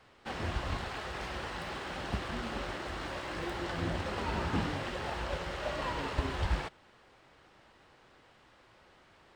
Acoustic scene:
park